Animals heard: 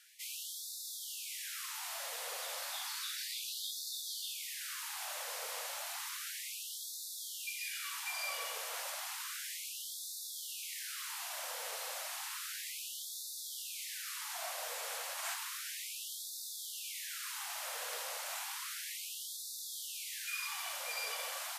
Blue Jay, Ovenbird